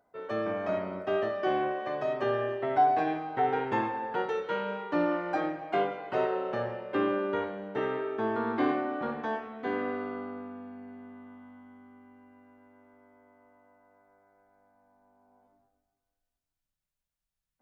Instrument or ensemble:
solo piano